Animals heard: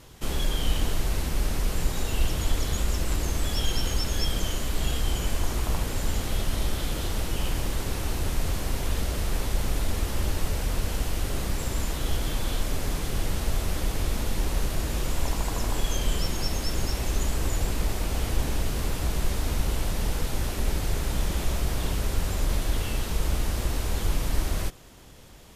Black-and-white Warbler, Black-capped Chickadee, Blue Jay, Blue-headed Vireo, Downy Woodpecker